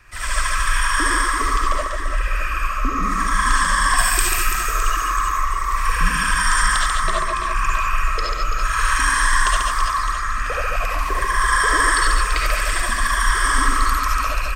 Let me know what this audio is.
Alien swamp
Alien ambience that resembles "swamp" sounds usually heard in works of fiction.
Made by modifying some of my recordings (crickets chirping and water lapping).
Aside from crickets, no other animal species were recorded to create this sound.
•Credit as Patrick Corrà
•Buy me a coffee